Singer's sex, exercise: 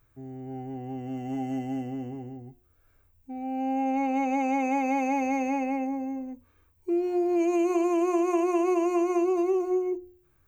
male, long tones